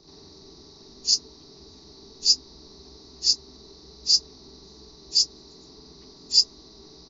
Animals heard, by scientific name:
Pholidoptera fallax